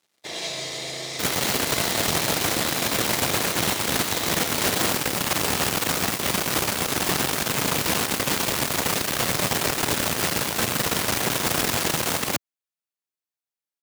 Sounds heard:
sawing, tools